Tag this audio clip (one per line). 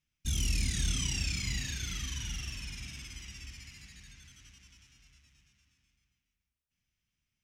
boom
trance
climax
house